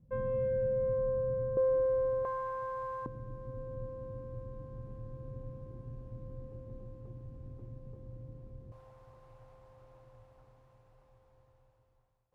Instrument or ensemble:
grand piano